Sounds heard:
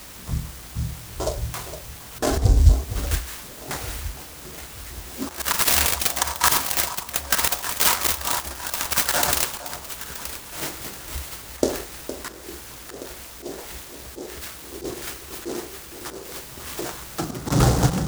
door open close, footsteps, keychain, window open close